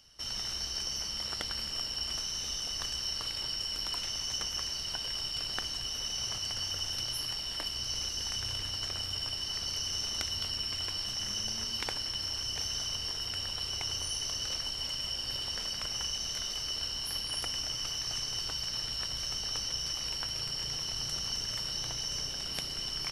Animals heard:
White-eared Ground-Sparrow